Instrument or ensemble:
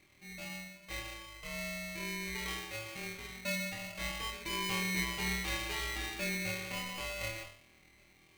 solo piano